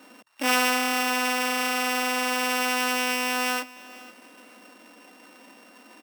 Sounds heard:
trumpet, brass instrument, musical instrument, music